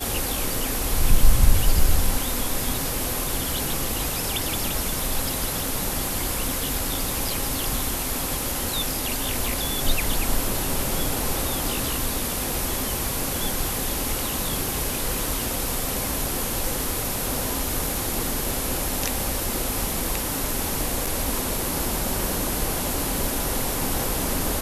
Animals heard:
Eurasian Skylark